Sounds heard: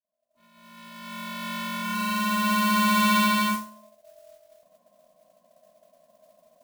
bowed string instrument, musical instrument, music